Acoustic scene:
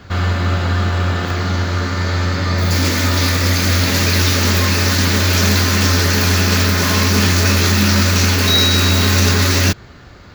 restroom